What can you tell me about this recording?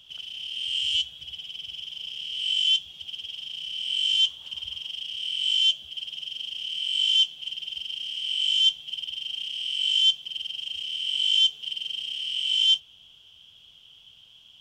Chicharras from Chimalapas mountain
Recorded with Canon xl1s built in mic pointing straight up to the canopy in the Chimalapas Mountain of San Antonio Chimalapas, Oaxaca, Mexico. March 2012.